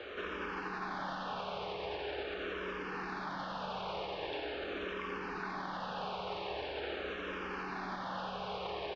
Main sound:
pump